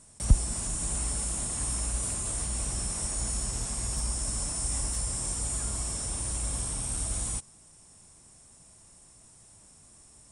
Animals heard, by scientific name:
Hadoa texana